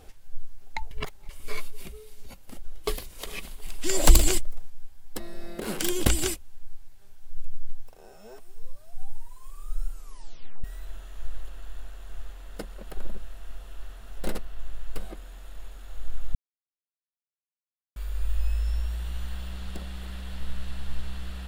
Apple USB SuperDrive reading a DVD, recorded with Aston Spirit condenser microphone in cardioid setting.